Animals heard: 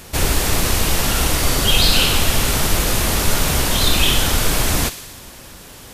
Red-eyed Vireo